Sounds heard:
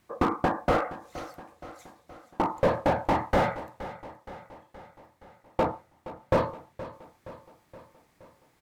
knock, door, domestic sounds and home sounds